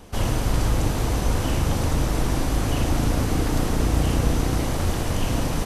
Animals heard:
Boat-billed Flycatcher